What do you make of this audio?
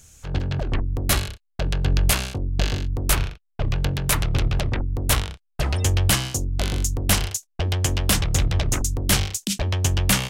Metallic Beat 2
A complex beat that sounds metallic.